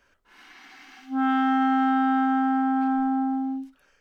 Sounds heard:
wind instrument and woodwind instrument, musical instrument, music